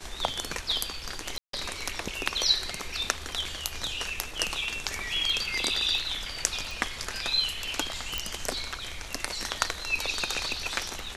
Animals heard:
Apapane, Red-billed Leiothrix